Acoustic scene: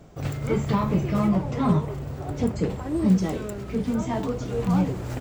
bus